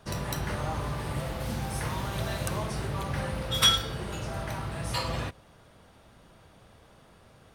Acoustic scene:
restaurant